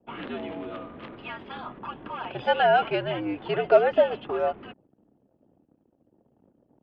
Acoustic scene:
car